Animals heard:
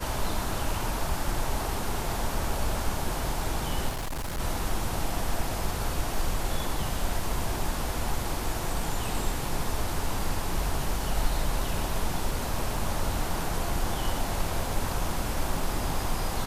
Black-throated Green Warbler, Blackburnian Warbler, Blue-headed Vireo